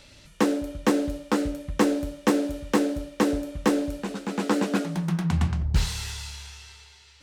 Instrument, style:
drum kit, punk